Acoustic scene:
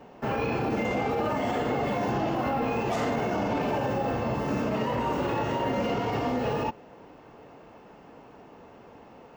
crowded indoor